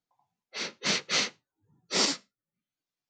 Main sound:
sniff